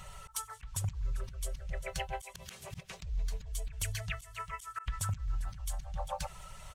Created with a miniKorg and Reason for the Dutch Holly song Outlaw (Makin' the Scene)